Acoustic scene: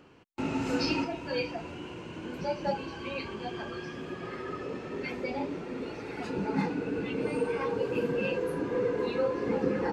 subway